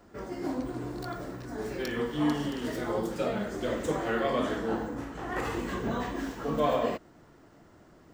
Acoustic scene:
cafe